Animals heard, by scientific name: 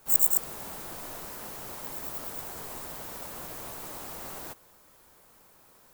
Omocestus bolivari